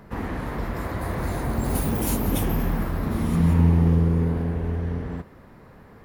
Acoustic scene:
street